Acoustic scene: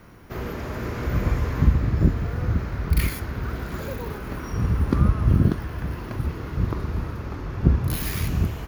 street